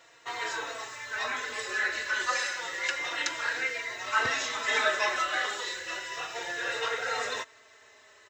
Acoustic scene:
crowded indoor